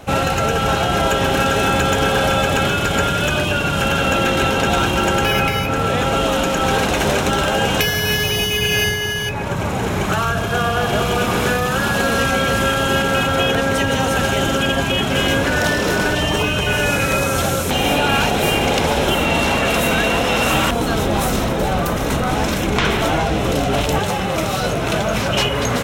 India Streets NewDelhi City (Traffic, Tuktuks, Honking, Hawkers, Muezzin, Construction Works)
India, Streets Of New Delhi. You hear the usual traffic jam with honking cars, buses, tuktuks, lots of voices, hawkers offering their products to pedestrians and the usual chaos.
Hawkers, People, City, Public, Engine, Pedestrians, Passing, Muezzin, Transport, Road, indistinguishable-voices, Construction-Works, Traffic, Travel, Honking, NewDelhi, Transportation, India, Street, outdoor, Streets, Cars